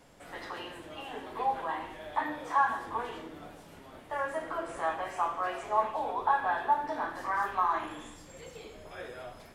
London Underground Announcement in Bank Station
Recording of an announcement in Bank Station- London Underground